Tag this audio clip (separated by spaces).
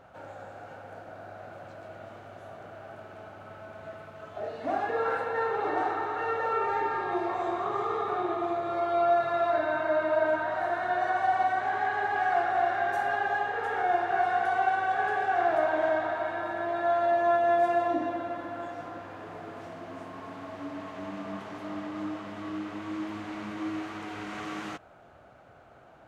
Arab Beirut Hamra Lebanon Pray islam mosque muezzin muslim quiet